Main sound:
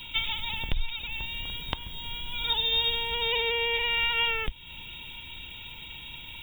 mosquito